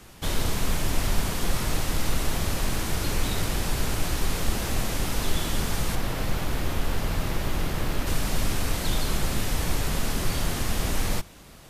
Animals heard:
Blue-headed Vireo